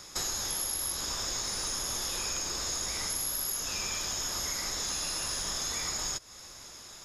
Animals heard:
Hauxwell's Thrush